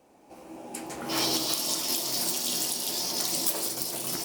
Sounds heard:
running water